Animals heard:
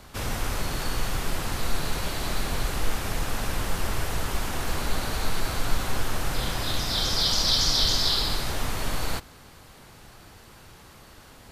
Black-throated Green Warbler, Dark-eyed Junco, Ovenbird